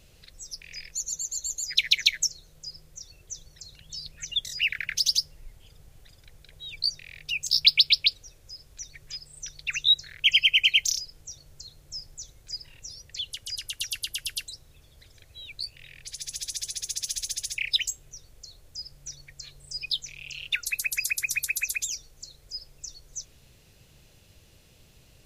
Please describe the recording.
Our various sounds for relaxing are very natural and soothing. These relaxing sounds provide soothing, realistic sounds, with no interjected music to interfere with the feeling of evasion that these nature sounds create. These sounds are really perfect and enjoyable, exceptionally tranquil and refreshing. These relaxing sounds are great for de-stressing. They are wonderful to listen to, especially when you are having a bad day, feeling stressed, or just want to relax.